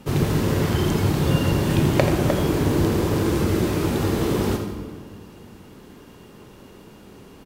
Sherman Sparrow08aug2005
melospiza-melodia, song-sparrow